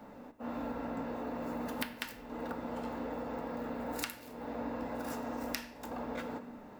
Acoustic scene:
kitchen